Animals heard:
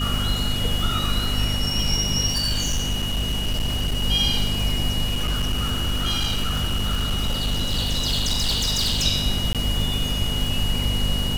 American Crow, Black-throated Green Warbler, Blue Jay, Eastern Wood pewee, Ovenbird